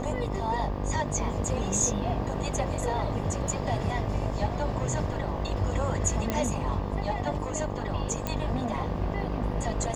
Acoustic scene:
car